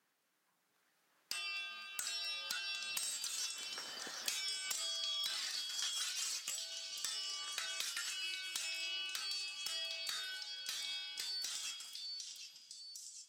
Sword Fight 1
Taken with a black Sony IC digital voice recorder.